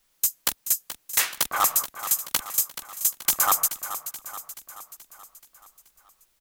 Simple percussion loop with a "ha" sample.
clap, hi-hat, laugh, loop, percussion, snare